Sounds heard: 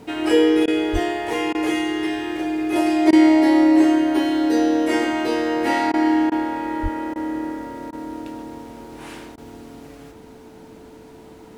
harp, musical instrument, music